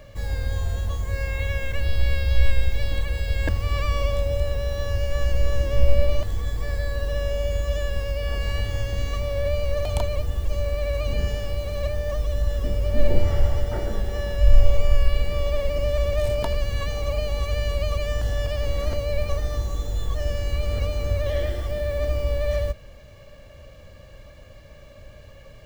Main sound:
mosquito